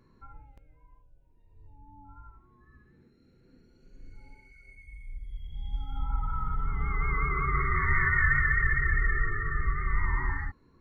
barcelona creepy05
Created in the image synth room of Metasynth. A plan image of Mies van der Rohe's Barcelona Pavilion waqs imported and then echo added. A multi-sampler of my own voice was used to synthesize it in a quarter-tone mapped scale.
Mies-can-der-rohe, creepy, graphic-synthesis, hoovering, metasynth, synthesized